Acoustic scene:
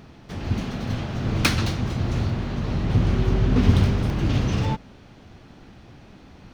bus